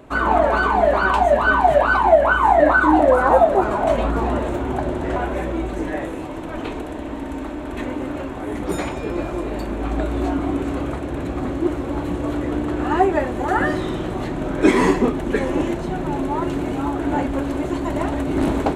London Inside Red Bus
London, inside a red bus. Voices, bell sounds, engine sound, rattling, traffic noise.